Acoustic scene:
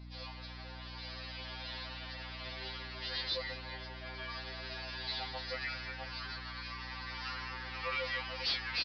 car